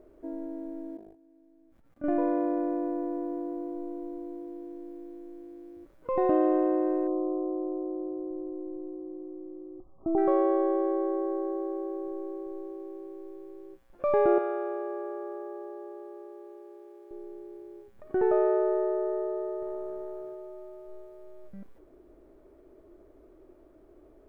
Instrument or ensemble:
electric guitar